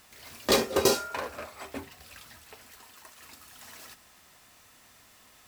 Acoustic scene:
kitchen